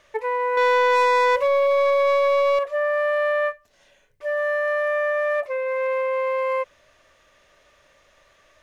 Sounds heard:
wind instrument and woodwind instrument, musical instrument, music